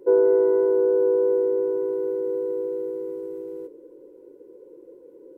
Finger plugged.
Gear used:
Washburn WR-150 Scalloped EMG-89 Bridge